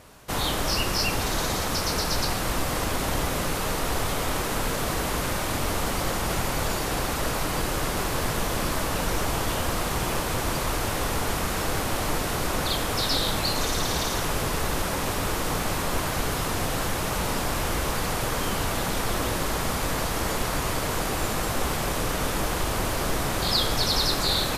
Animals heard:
Fox Sparrow, Golden-crowned Kinglet